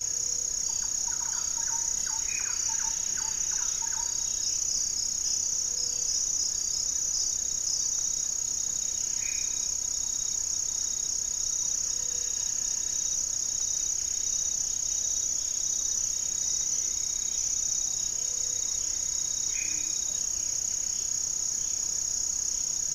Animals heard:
Amazonian Trogon, Black-faced Antthrush, Buff-breasted Wren, Gray-fronted Dove, Plumbeous Antbird, Thrush-like Wren, unidentified bird